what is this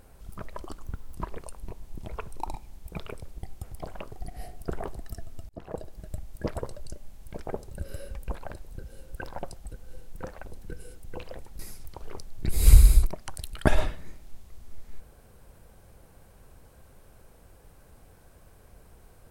Me drinking a glass of water
glass-of-water, drink, liquid, drinking, water